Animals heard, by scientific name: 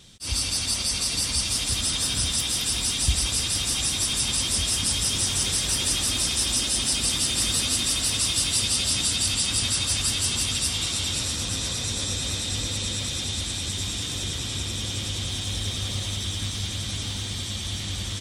Cryptotympana facialis